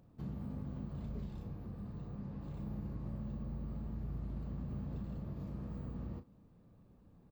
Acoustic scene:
bus